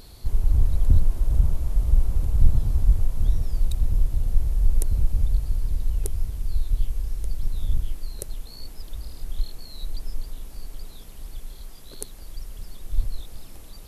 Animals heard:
Eurasian Skylark, Hawaii Amakihi